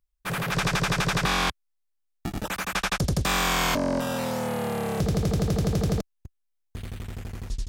Bend a drumsample of mine!
This is one of my glitch sounds! please tell me what you'll use it for :D
android, art, artificial, bit, command, computer, console, cyborg, databending, droid, drum, error, experiment, failure, game, Glitch, machine, rgb, robot, robotic, space, spaceship, system, virus